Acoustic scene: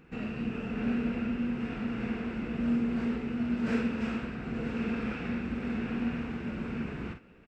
subway